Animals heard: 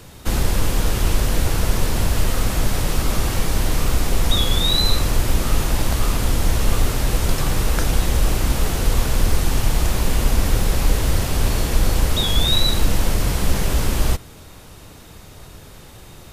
American Crow, Eastern Wood pewee